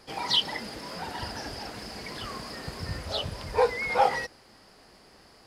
Farm Sounds
Field Recording with XY stereo mobile recorder in a farm in Vovousa, Greece. Cowbells, birds, hens, dogs and other animals can be heard.
birds, cowbell, cows, dogs, farm, farms, hen, hens, nature